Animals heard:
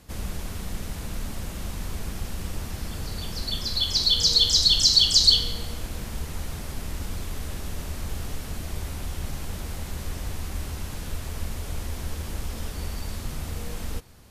Black-throated Green Warbler, Mourning Dove, Ovenbird